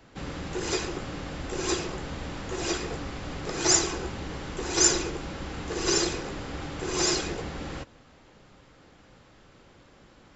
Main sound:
slide rail